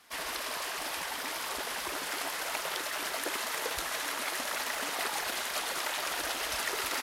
Streaming river waters and small waterfall
Recorded a small waterfall and streaming water of forest river: different perspectives and distances. XY stereo recorder used.